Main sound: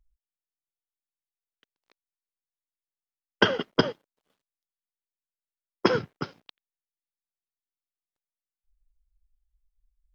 cough